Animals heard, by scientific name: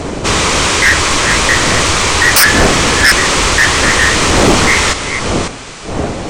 Boana bischoffi